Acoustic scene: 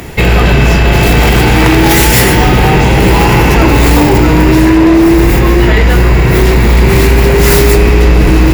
subway